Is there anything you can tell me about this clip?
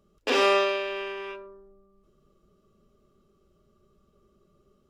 Violin - G3 - bad-attack
Part of the Good-sounds dataset of monophonic instrumental sounds.
instrument::violin
note::G
octave::3
midi note::43
good-sounds-id::3898
Intentionally played as an example of bad-attack
good-sounds, neumann-U87, single-note, violin